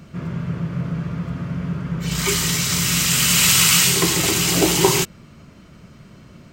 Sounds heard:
running water